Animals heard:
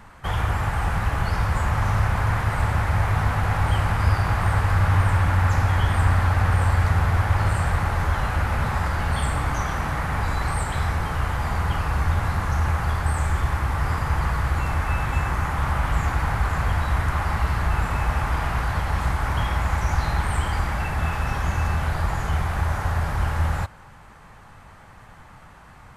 Tufted Titmouse